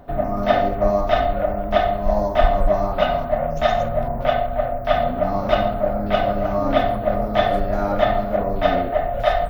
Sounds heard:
singing, human voice